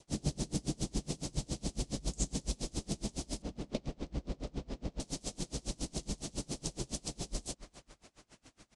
Spring Night Rain2 - (Evosmos - Salonika) 03:15 15.05.12
Thunderstorm and heavy rain again. I recorded this rain sample at 3 in the morning from the balcony of my house.
Using the Adobe Audition 5.5, I increased >7050 Hz freq. region and I added, 60% Reverb, 20% Exciter, 30% Widener, 20% Loudness Maximizer from the "Mastering Effect".
Storm, Environment, Thunder, Ambient, Relax, Night, Rain, Water